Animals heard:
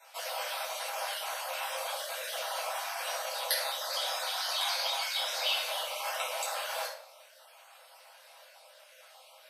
Ovenbird, Rose-breasted Grosbeak